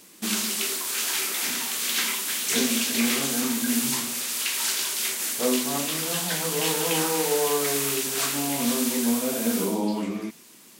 20110804 shower.singing.20
while having shower Santi sings a popular Spanish tune. PCM M10 recorder with internal mics
bathroom, male, shower, spanish, voice